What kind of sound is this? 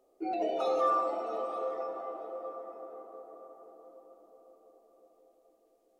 Mysterious sound jingle